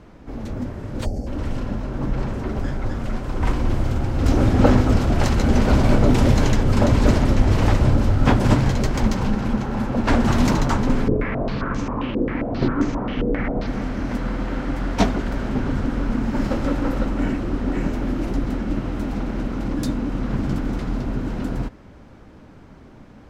polish tram 105N
inside, polish, streetcar, tram, 105N